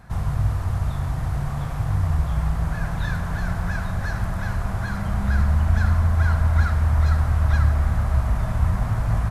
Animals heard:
American Crow